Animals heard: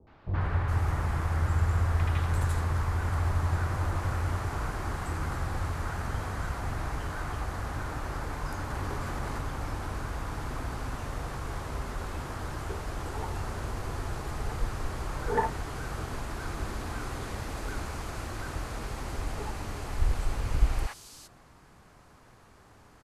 American Crow, Black-capped Chickadee